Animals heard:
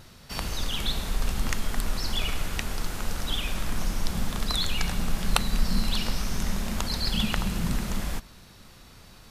Black-throated Blue Warbler, Black-throated Green Warbler, Red-eyed Vireo